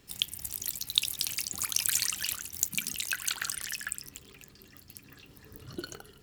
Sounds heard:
trickle and dribble, sink (filling or washing), pour, liquid, domestic sounds and home sounds